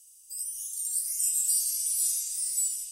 glissando low to high on mark tree with 23 chimes
chime, marktree, barchime